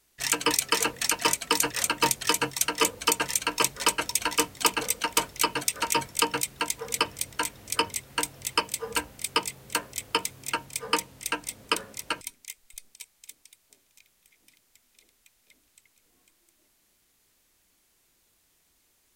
20090405.tictac.mix
tic, anxiety, clock, tac, machine